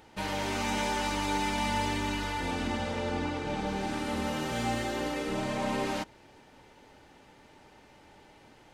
Lil 80s Vibe Pad Synth [114bpm] [G Minor]
synth, pad, synthwave, 80s, free, chords, melody, aesthetic, loop, melodic, musical